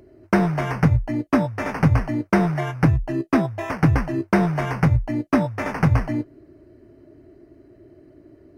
8 bit game loop 004 simple mix 3 short 120 bpm
bpm, electronic, gamemusic, loop, 120, bass, josepres, 8-bit, electro, loops, nintendo, gameloop, synth, game, free, beat, sega, 8-bits, bit, 8bitmusic, gameboy, 8bit, 8, mario, drum, music